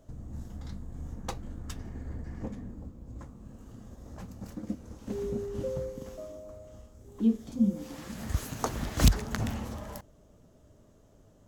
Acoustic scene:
elevator